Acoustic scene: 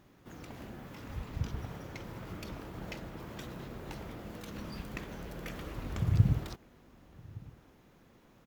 residential area